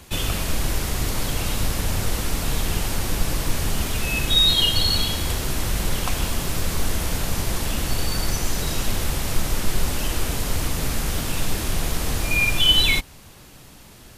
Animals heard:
Hermit Thrush